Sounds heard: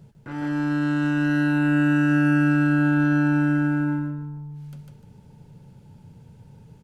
bowed string instrument, musical instrument, music